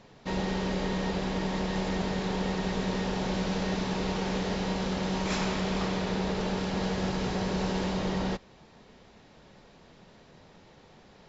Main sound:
pump